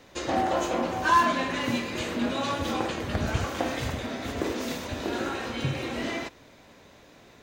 Museo Nacional-Toma combinada a dos mic-Pasillo3-Evelyn,David-10 03 2020
Toma combinada en el pasillo 3 del museo nacional en Bogotá. Para la realización de esta toma se utilizaron los teléfonos celulares Samsung Galaxy A10, Kalley black pro. este trabajo fue realizado dentro del marco de la clase de patrimonio del programa de música de la Universidad Antonio Nariño 2020 I. este grupo esta conformado por los estudiantes David Cardenas,Evelyn Robayo, Daniel Castro, Natalia Niño y el profesor David Carrascal.
artesonoro, paisajesonoro, soundscape